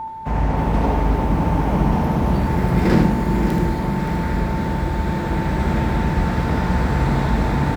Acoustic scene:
street